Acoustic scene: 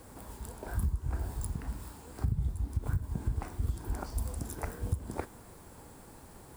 park